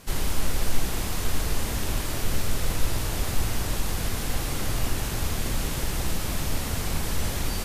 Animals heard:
Black-throated Green Warbler